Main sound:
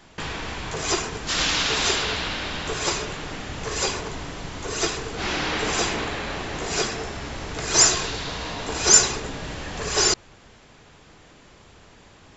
slide rail